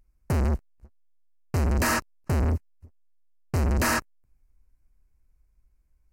MOV. bet 2 120
computer beat Logic
120-bpm, beat